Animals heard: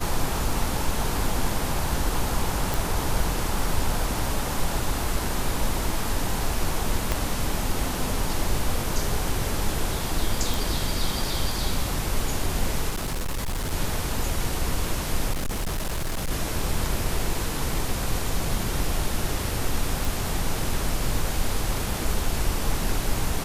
Ovenbird